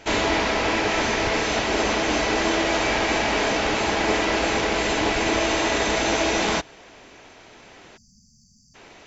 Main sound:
fan